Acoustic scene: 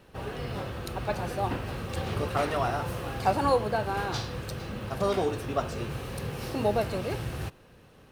restaurant